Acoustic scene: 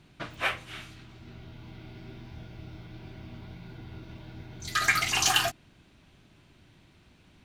restroom